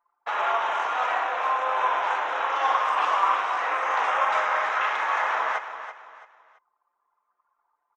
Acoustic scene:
subway station